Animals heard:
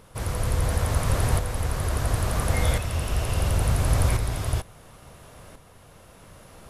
Red-winged Blackbird